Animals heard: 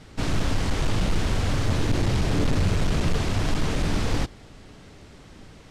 Dark-eyed Junco